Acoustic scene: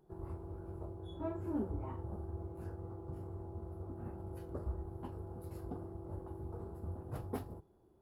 bus